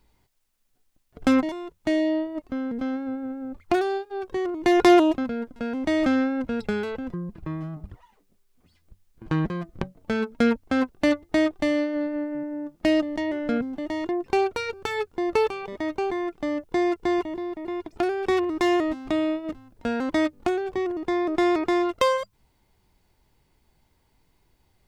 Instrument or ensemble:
acoustic guitar